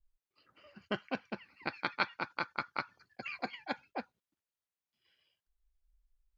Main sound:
laughter